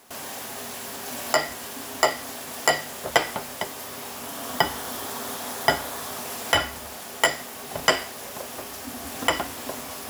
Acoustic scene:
kitchen